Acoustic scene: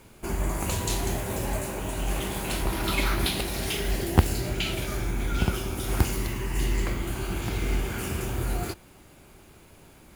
restroom